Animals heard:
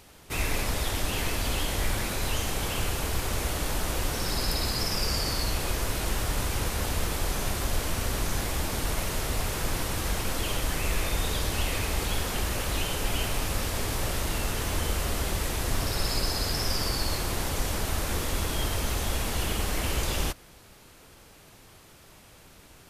American Robin, Orange-crowned Warbler